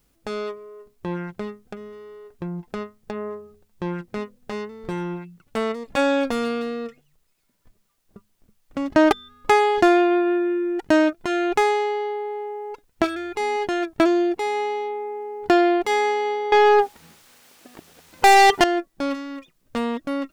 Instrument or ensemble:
acoustic guitar